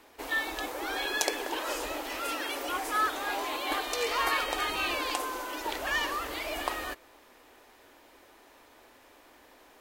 Hockey match no whistles 4
English girls hockey match back ground game referee's whistle removed
ambience, background-sound, field, hockey, recording, sport